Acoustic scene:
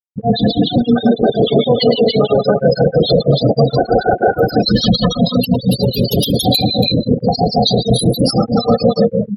crowded indoor